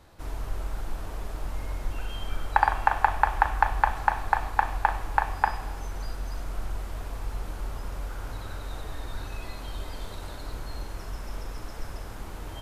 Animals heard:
American Crow, Hermit Thrush, Winter Wren, Yellow-bellied Sapsucker